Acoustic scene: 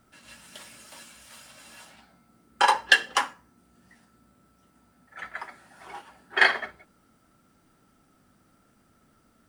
kitchen